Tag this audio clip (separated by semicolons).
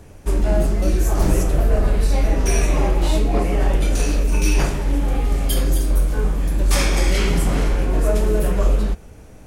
busy; crowded